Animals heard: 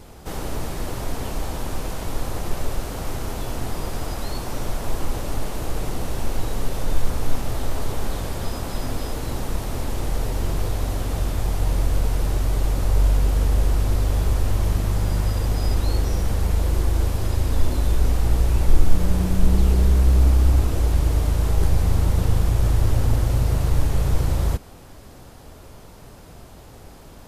Black-throated Green Warbler, Ovenbird